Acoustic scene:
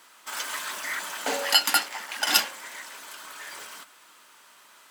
kitchen